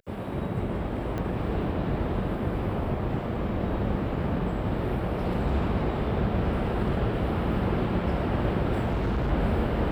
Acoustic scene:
subway station